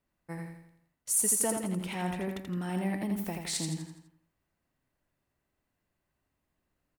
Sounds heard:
female speech and woman speaking, speech, human voice